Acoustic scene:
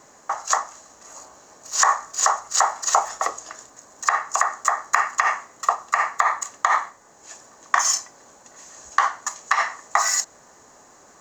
kitchen